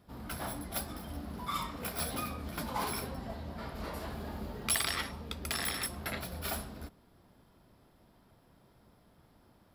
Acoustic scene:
restaurant